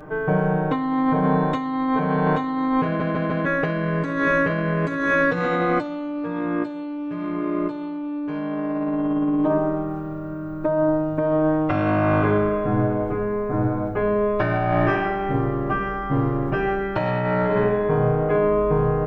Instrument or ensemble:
solo piano